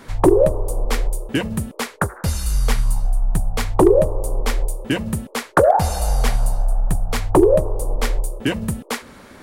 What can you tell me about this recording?
Kneepads 135bpm 16 Bars
Minimal beat with samples. It's all about the kneepads!
Samples, Mixes, Beats